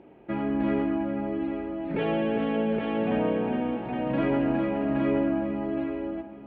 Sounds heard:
guitar, plucked string instrument, musical instrument, music